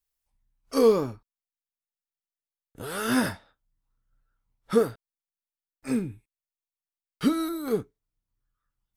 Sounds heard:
human voice